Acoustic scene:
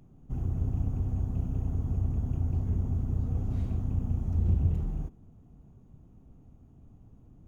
bus